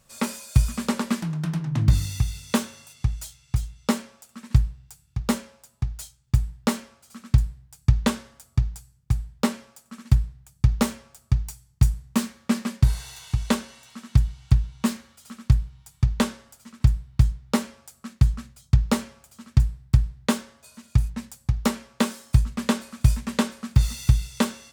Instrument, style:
drum kit, rock